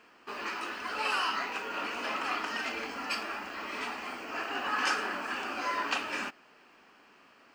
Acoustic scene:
restaurant